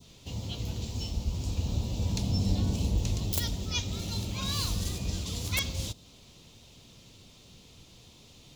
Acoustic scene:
residential area